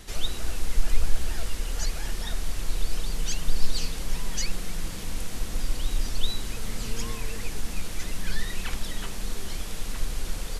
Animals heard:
Chinese Hwamei, Hawaii Amakihi